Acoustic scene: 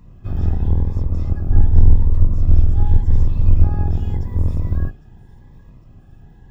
car